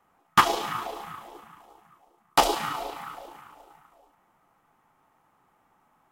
Sk7 ff shootboing
Shoot with a layered boing effect.